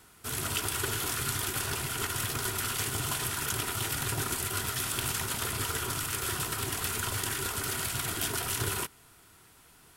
0379 Water flow 2
Water flow. Kids playing in the background at Changdeokgung Palace, Secret Garden.
20120721
korea, seoul